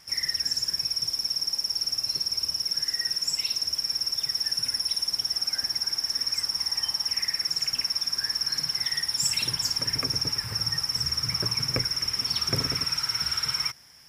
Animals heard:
African Bare-eyed Thrush